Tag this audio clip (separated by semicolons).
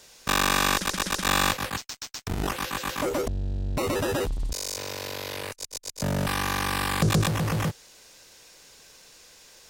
virus; bit; error; drum; Glitch; robot; space; android; machine; rgb; robotic; artificial; art; databending; console; failure; spaceship; experiment; computer; system; droid; game; cyborg; command